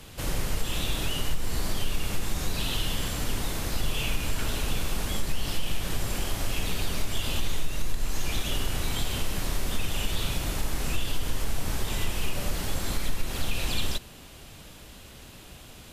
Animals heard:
Brown Creeper, Eastern Wood pewee, Ovenbird, Red-eyed Vireo